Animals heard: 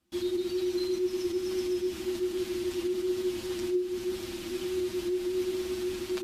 Winter Wren